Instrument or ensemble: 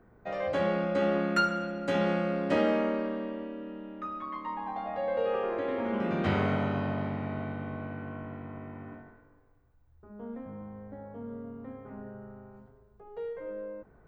solo piano